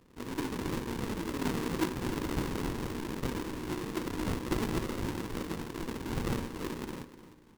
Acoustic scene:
park